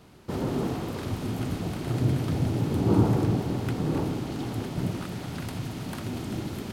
thunder & rain (Berlin august07)
A recording session from August 21st, 2007, in Berlin, germany.
full stereo recording from a window. Tapespeed was 19cm/sec. Some older OWRO tape used.
donner, rain, regen, thunder